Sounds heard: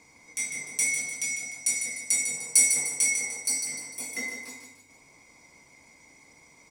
liquid